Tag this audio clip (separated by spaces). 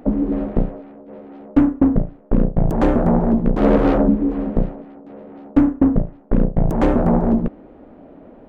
minimal 120bpm experimentl loop drumloop